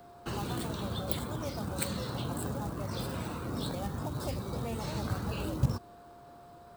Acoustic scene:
park